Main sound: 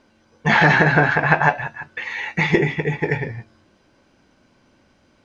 laughter